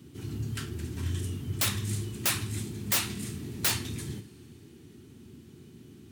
Cleaning up the bottles then plinking some soda cans from 30 feet away with bb's recorded with a Samson USB microphone direct to cool edit on the laptop.
air, aluminim, bb, can, glass, gun, plinking, purcussion, rifle, tin, ting